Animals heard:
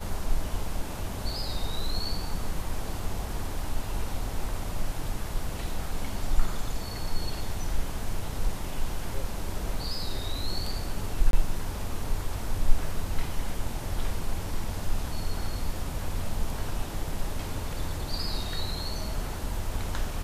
Black-capped Chickadee, Black-throated Green Warbler, Eastern Wood pewee